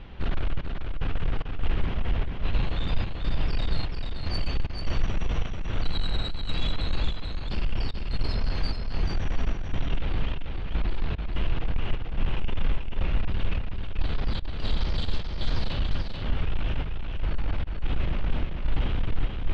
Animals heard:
Black-throated Green Warbler, Ovenbird, Red-eyed Vireo, Winter Wren